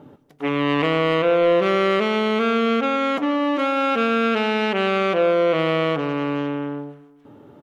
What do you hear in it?
Part of the Good-sounds dataset of monophonic instrumental sounds.
instrument::sax_tenor
note::D
good-sounds-id::6262
mode::harmonic minor